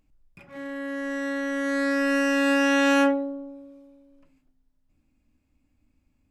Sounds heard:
bowed string instrument, musical instrument, music